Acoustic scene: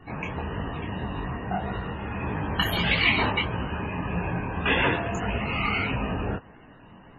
restaurant